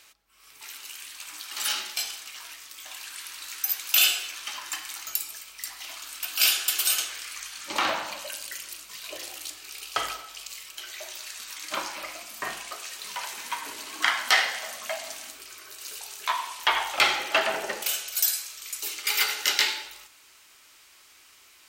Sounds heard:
cutlery dishes, running water